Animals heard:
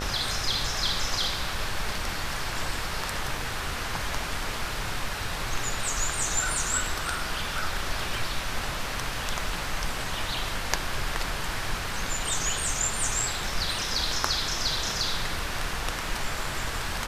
American Crow, Blackburnian Warbler, Ovenbird, Red-eyed Vireo